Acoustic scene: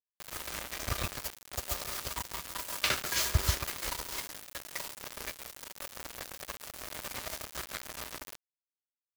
restroom